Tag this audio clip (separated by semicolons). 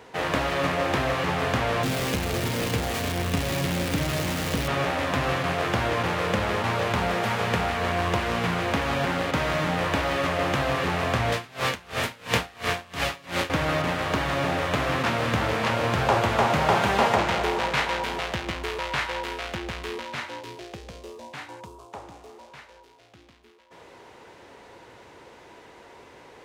platformer; electronic; music; synth; ndnn; 80s; miamivice; retrowave; 90s; indiedev; electro; song; gaming; games; gamedev; retro; Synthwave; techno; hotline-miami; video-game; action; NeitherDaynorNight; adventure; soundtrack; indiegame